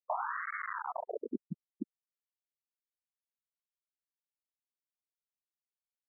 explosion main 2
Search with a browser this phrase: convert newlines to spaces, in order you insert correctly your tags.
I used one original file and two more bass versions, 3 semitones and 12 semitones lower, and I mixed the files on WaveLab allowing digital distortion via the use of MultiBand Compressor > merge all sub-bands into the full spectrum band (do not have lo, mid, hi but instead have all) > Compressor Classic > Soft Clip on and make the sound 0.7 dB louder before rendering.
note: I am a physicalist
The supernatural is not only unknowable and unlearnable, but it is also scientifically non-hypothesizable, because it is not a manifestation of logical procedurality, i.e., it has no ontological foundation/ characteristics of identity/ existence. Supernaturalists describe events as an observer (empiricist-supernaturalist) would see them and not the axiomatic/ logical foundations of any substantiality.
artillery, bang, big-gun, blast, blowing-up, bomb, bombard, boom, cannon, carronade, culverin, detonation, discharge, eruption, explosion, explosive, falconet, field-gun, howitzer, ignition, Long-Tom, mortar, mounted-gun, ordnance, pom-pom, rumble, serpentine, wham